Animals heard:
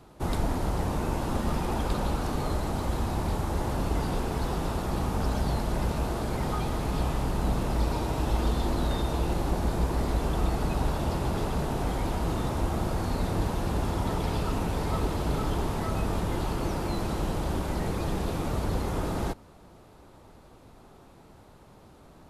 Canada Goose, Red-winged Blackbird